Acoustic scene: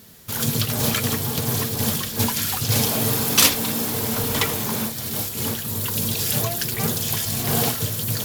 kitchen